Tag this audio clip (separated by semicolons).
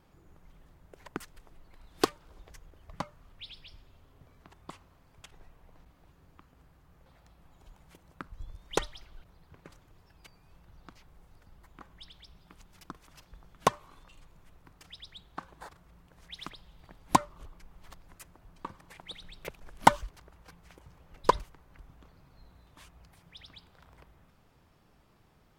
hitting-balls; tennis